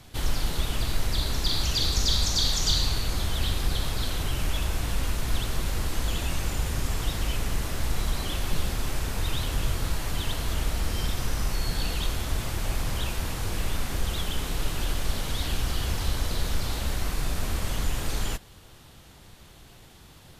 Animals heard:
Black-throated Green Warbler, Blackburnian Warbler, Ovenbird, Red-eyed Vireo